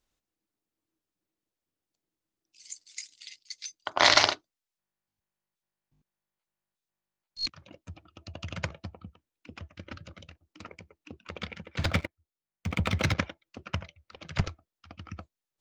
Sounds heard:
keyboard typing, keychain